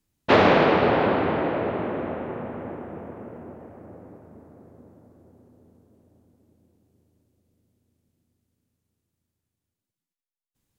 Gas pistol shot recorded in Humprecht castle in Czech.
It can be used with convolution reverbs.
castle, convolution, czech, hall, impulse, response, reverb